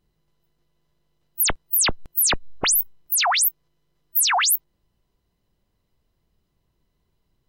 A goofy sound, like a lightweight puny laser being fired, good for games or cartoons. generated while playing around with the sweep knob of an old function generator.